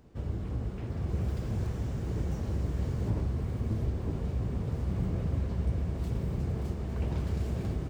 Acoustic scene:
subway